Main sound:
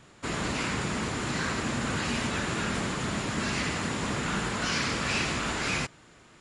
bicycle